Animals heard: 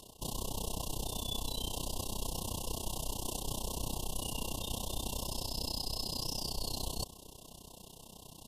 Hermit Thrush, Orange-crowned Warbler